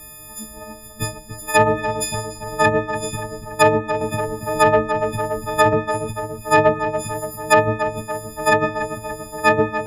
Hitting a table